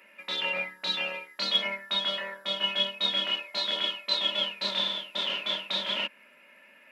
a freehanded introplay on the yamaha an1-x.
an1-x, freehand, played, syntheline, yamaha